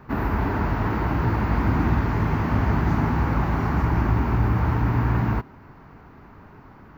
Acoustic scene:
street